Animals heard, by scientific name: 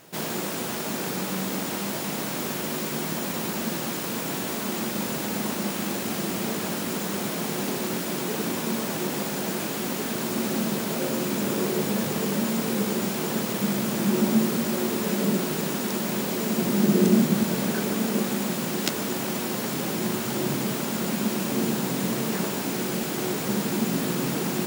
Chorthippus eisentrauti